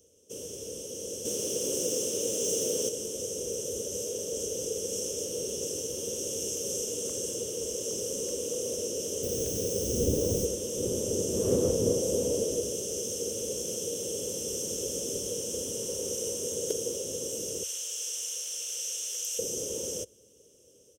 20110903 cycadas.n.wind.06
Cycadas singing, wind shakes vegetation near the end. Shure WL183, Fel Preamp, PCM M10 recorder. Recorded near the coast at Las Negras area (Almeria, S Spain)
cycadas, field-recording, insect, summer